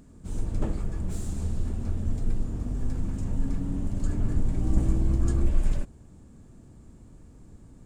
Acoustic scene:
bus